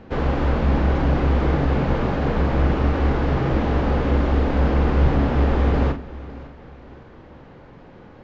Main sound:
fan